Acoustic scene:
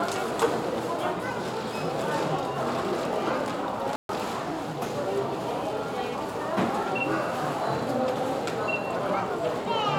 crowded indoor